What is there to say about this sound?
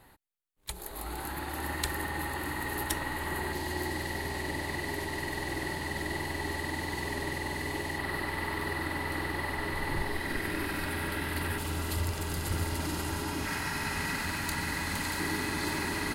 Super 8 mm projector
Sound recording of a real super8 mm projector starting, without the reel running through it. Recording has different stereo scapes
8mm, cinema, clean, film, movie, project, projector, reel, rhythm, s8, silent-film, super8